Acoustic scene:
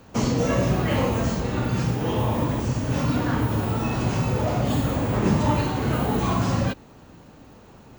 cafe